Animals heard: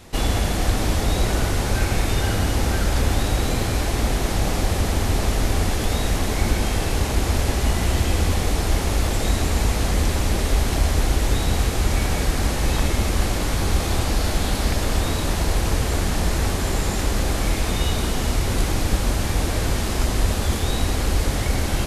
American Crow, Eastern Wood-Pewee, Wood Thrush